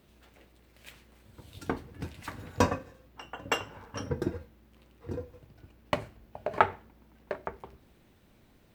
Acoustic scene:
kitchen